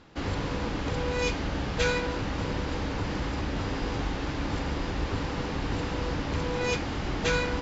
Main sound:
slide rail